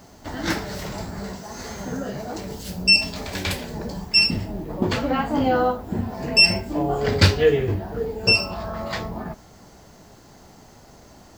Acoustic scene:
crowded indoor